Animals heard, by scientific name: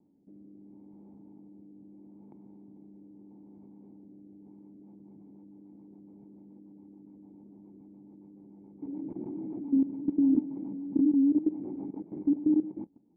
Decticus albifrons